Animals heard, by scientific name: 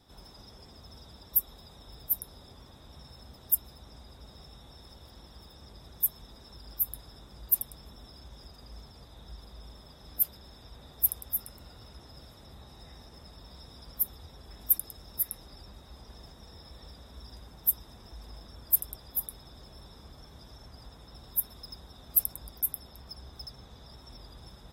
Caedicia simplex